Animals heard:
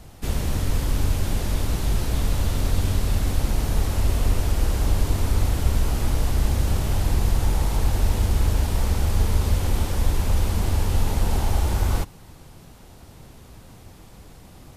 Ovenbird